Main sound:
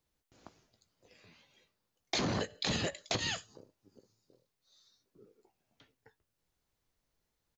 cough